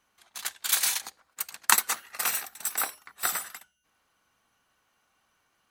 Cutlery Grabbing 01
Grabbing cutlery from drawer. Recorded using a Sennheiser MKH416 with a Sound Devices 552.